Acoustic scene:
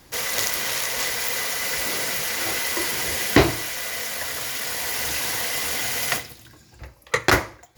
kitchen